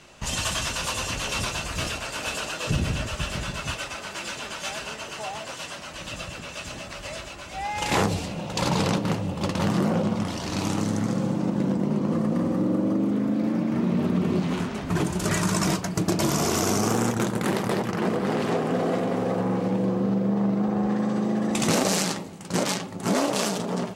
A second recording of Nascar Ambience - less than a dozen Nascar racecars starting and you hear one drive by. This was recorded on March 27 1998 in the pit area of Texas Motor Speedway. The event was a Team Texas Driving school - where participants are able to drive real Nascar racecars. The sounds were recorded along with video footage on a Beta SP camcorder using a single Sennheiser short gun directional microphone. It was digitally captured with an M-Audio Delta soundcard from the BetaSP source tapes.